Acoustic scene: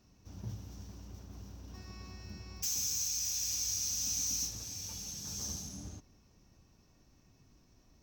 bus